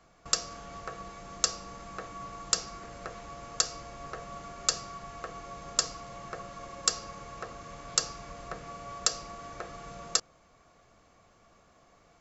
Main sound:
valve